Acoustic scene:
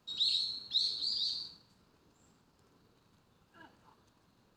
park